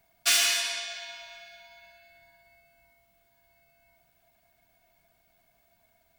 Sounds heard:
hi-hat, cymbal, percussion, musical instrument, music